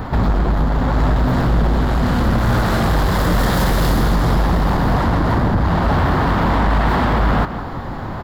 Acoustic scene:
street